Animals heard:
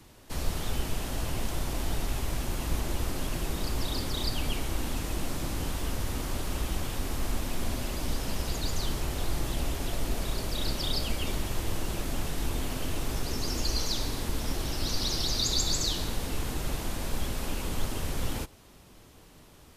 Chestnut-sided Warbler, Mourning Warbler, Red-eyed Vireo